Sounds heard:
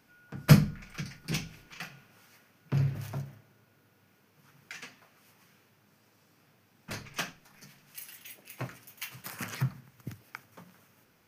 door open close, footsteps, keychain